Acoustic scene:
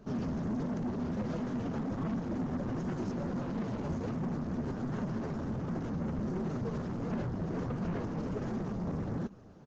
subway